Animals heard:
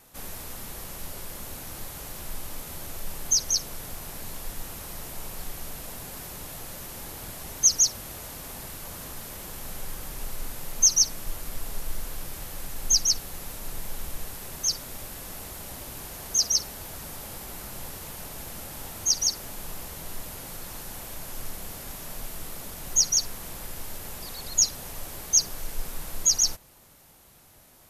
American Pipit